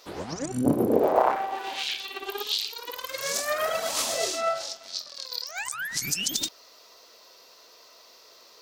ESERBEZE Granular scape 36
16.This sample is part of the "ESERBEZE Granular scape pack 3" sample pack. 4 minutes of weird granular space ambiance. Wonderful weirdness.